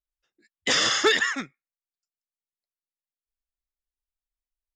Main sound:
cough